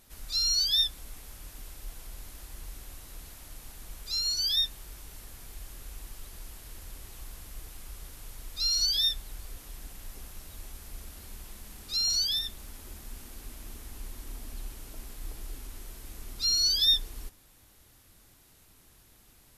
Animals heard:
Hawaii Amakihi